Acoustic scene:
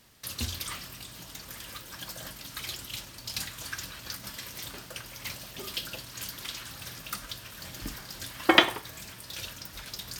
kitchen